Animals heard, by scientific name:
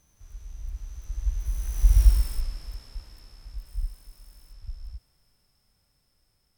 Conocephalus brevipennis